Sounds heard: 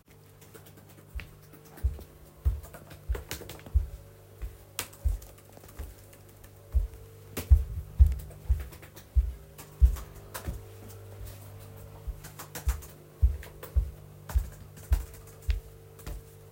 footsteps, keyboard typing